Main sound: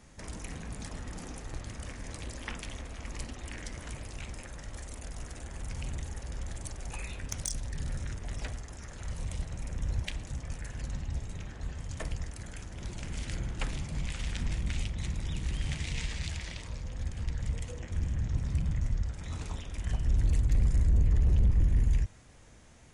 bicycle